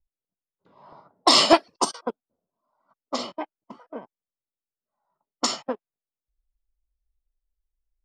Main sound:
cough